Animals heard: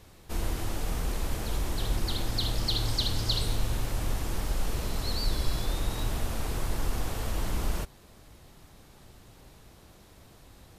Eastern Wood pewee, Ovenbird